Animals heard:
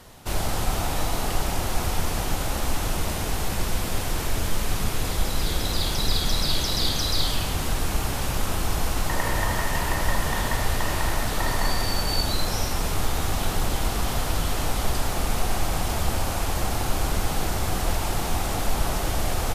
Black-throated Green Warbler, Ovenbird, Yellow-bellied Sapsucker